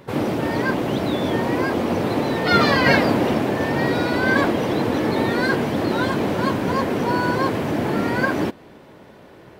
GAVIOTAS OMAN
A flock of idle seagulls flying about or just standing there, at the Al-Balled Site, near the Land of Frankincense Museums, in Salalah, Oman. (Mono 48-24; Rode NTG-2 Shotgun Mic/Marantz PMD Portable Recorder.)
magoproduction, oman, sea